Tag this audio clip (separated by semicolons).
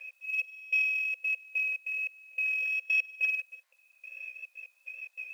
terror; thrill